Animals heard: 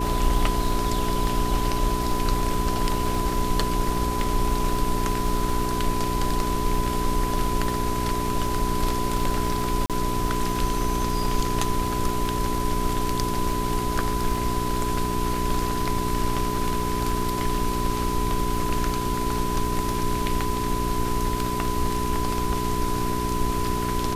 Black-throated Green Warbler, Purple Finch